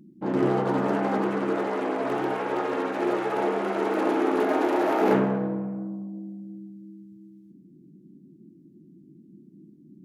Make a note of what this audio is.
timp64 coinspin
spinning a coin (i think it was a penny) on the head of a timpano (kettle drum). the mic (marshall MXL 2003) is close, about 15 cm above the head... the coin rolls around the head a bit, then comes to rest under the mic (which took quite a few tries :> ) this is on the smaller of the two timpani (64 cm). unprocessed except for a little noise reduction.
timpani, flickr, coin, spin